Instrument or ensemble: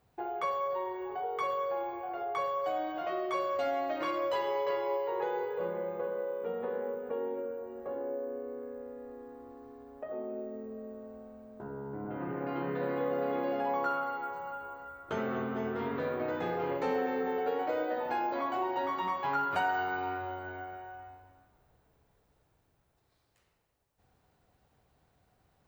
solo piano